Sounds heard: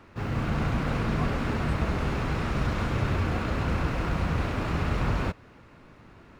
bus, motor vehicle (road), vehicle